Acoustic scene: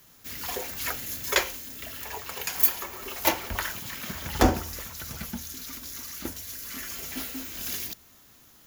kitchen